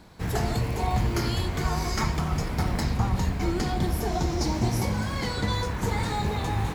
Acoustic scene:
street